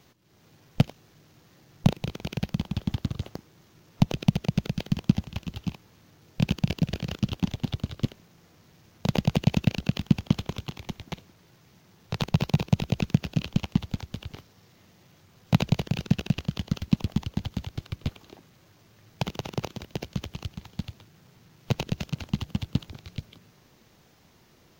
pasoso cucaracha
sound, funny